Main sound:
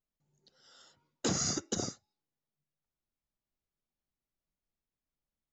cough